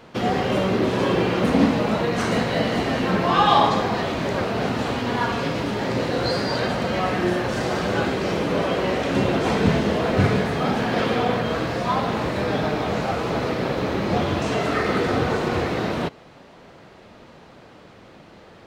Terminal transporte en bogotá - Bogota Transport Terminal - Ambient
ruido, transporte